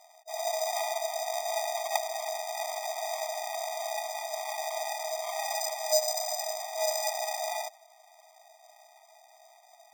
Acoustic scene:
subway station